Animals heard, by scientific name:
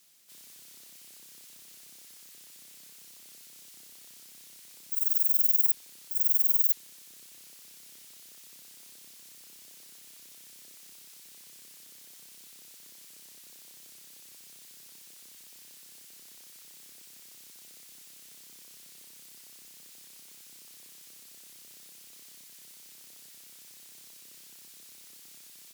Rhacocleis lithoscirtetes